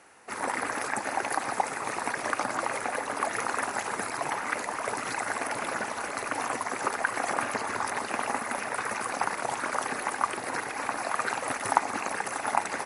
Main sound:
stream or river